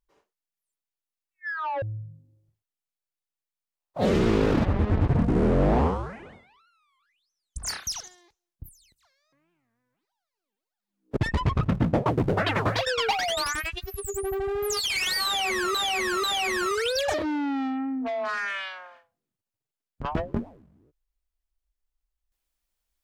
Synthesized alien / animal / robot / droid sounds 2
Reaper's parameter modulation used on Aalto. Plenty of material to cut up and use for whatever.